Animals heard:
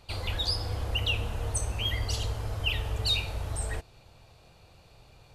Gray Catbird